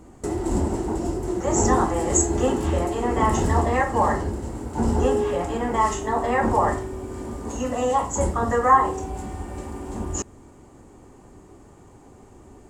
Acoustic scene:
subway